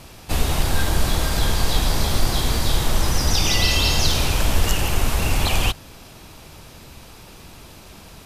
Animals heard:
Chestnut-sided Warbler, Ovenbird, Red-eyed Vireo, Wood Thrush